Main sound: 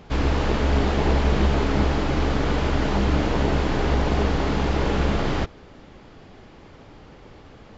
fan